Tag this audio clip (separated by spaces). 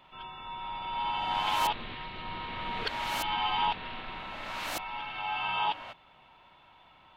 science-fiction special time transition travel